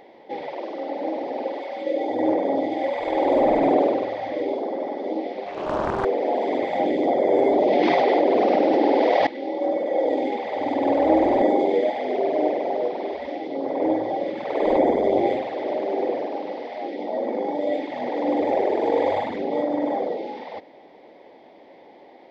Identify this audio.
Weird ambient melody.
sci-fi, scary, space, weird, drone, ambient, industrial, atmosphere